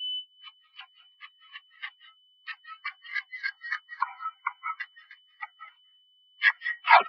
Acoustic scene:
kitchen